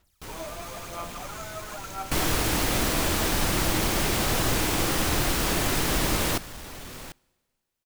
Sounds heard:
human voice